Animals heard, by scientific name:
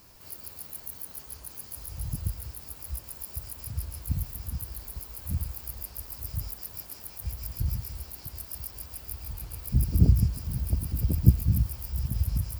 Decticus verrucivorus